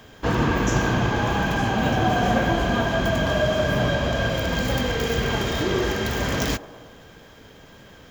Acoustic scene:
subway station